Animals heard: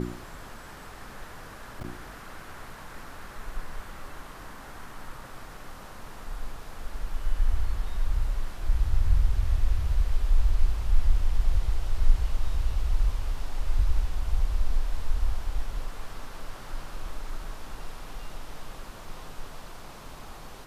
Golden-crowned Kinglet, Hermit Thrush